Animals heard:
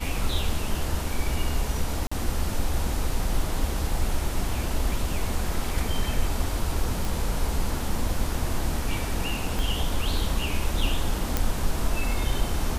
American Robin, Scarlet Tanager, Wood Thrush